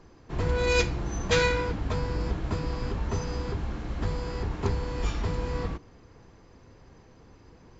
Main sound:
slide rail